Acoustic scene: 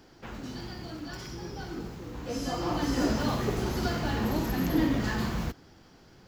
restaurant